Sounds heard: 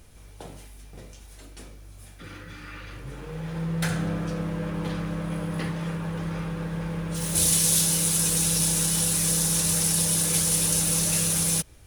footsteps, microwave, running water